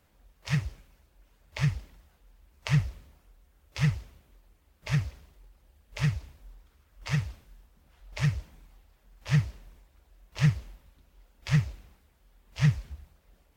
FX LuMu cellphone vibrating buzzing Huawei Y6 pants 100ms
Cellphone / mobile phone vibrating in pants
Model: Huawei Y6
Recorded in studio with Sennheiser MKH416 through Sound Devices 722
Check out the whole pack for different vibration lengths!